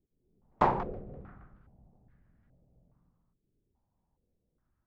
Metal Impact 1
The sound of kicking the wall inside a small metal shed.
Recorded using the Zoom H6 XY module.